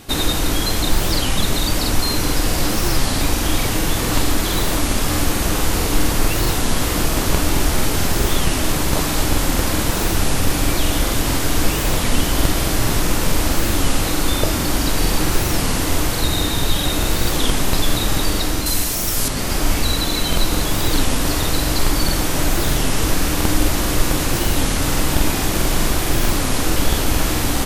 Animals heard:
Blue-headed Vireo, Swainson's Thrush, Winter Wren